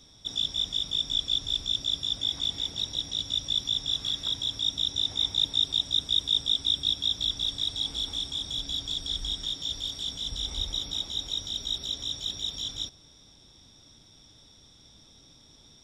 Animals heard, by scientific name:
Loxoblemmus arietulus